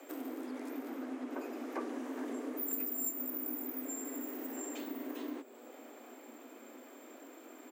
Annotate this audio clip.
City Sidewalk Noise with Drain Bump & Car Breaking Squeeks
public, field-recording, car, city, nyc, bump